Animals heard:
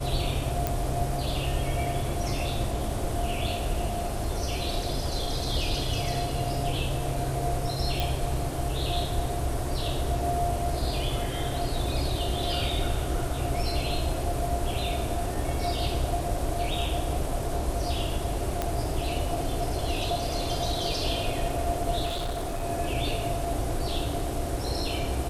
Red-eyed Vireo, Veery